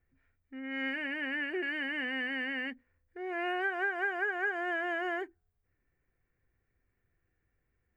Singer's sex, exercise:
male, long tones